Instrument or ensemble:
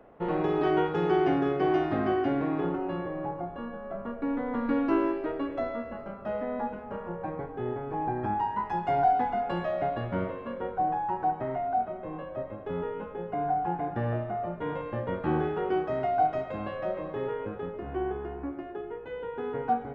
solo piano